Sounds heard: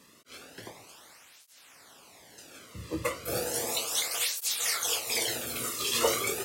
running water